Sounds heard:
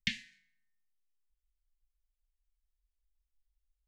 snare drum, drum, percussion, musical instrument, music